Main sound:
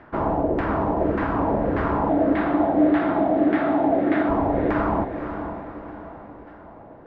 fan